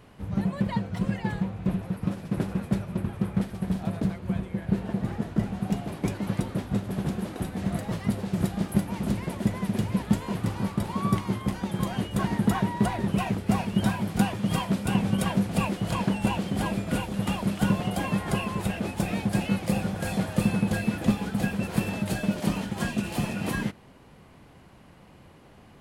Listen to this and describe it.
marcha estudiantes 30 junio 06 - elementos de la batucada
Desde baquedano hasta la moneda, marcha todo tipo de gente entre batucadas, conversaciones, gritos y cantos, en contra del gobierno y a favor de hermandades varias.
Diversos grupos presentan algún tipo de expresión en la calle, como bailes y coreografías musicales en las que se intercruzan muchos participantes.
Matices de una batucada móvil entre tambores, cajas, cencerros, panderos y platillos. Cantos en megáfono interpretados por los profesores y estudiantes.
batucadas, carabineros, chile, conversaciones, cops, crowd, de, drums, estudiantes, march, marcha, murmullo, protest, protesta, santiago, sniff, tambores